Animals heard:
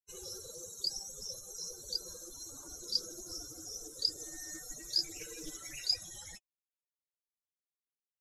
Buff-breasted Wren, Rufous-fronted Antthrush